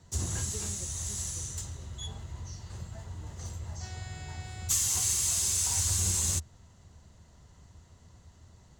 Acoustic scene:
bus